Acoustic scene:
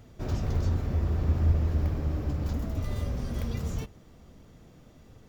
bus